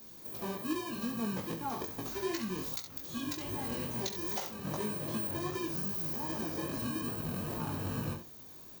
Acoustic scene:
car